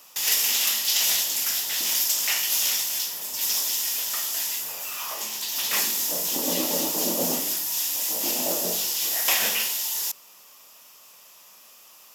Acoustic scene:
restroom